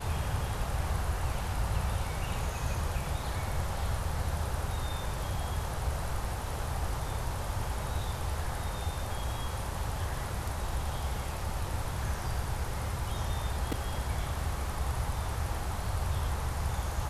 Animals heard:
Baltimore Oriole, Black-capped Chickadee